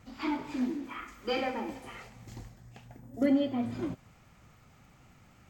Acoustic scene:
elevator